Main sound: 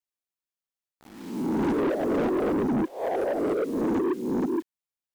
cough